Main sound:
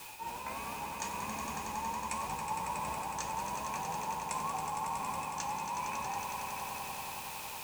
valve